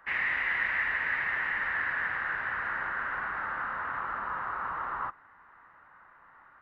I used 2 low frequency operators (LFO) on a Low Pass Filter (24db) on a generic pink noise sound with medium resonance settings, one of these LFO's was manipulating the other one with a random ramp, to make it sound more diverse and realistic. I put an aditional long envelope on the q (resonance) also, not to mention some chorus at a low tempo to make it kinda binaural with a stereo delay at a short time setting... I hope you enjoy it!